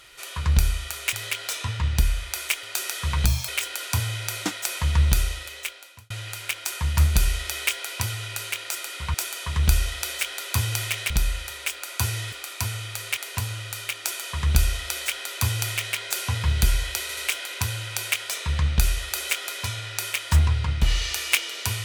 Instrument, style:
drum kit, latin